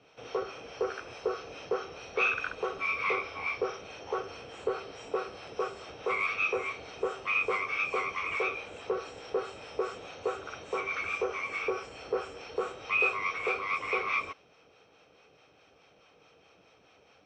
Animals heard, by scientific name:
Boana albomarginata, Boana faber, Phyllomedusa distincta